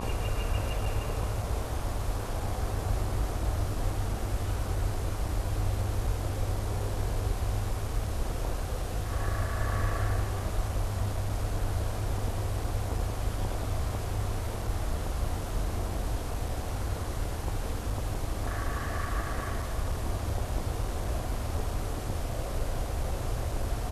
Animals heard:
Northern Flicker, unidentified bird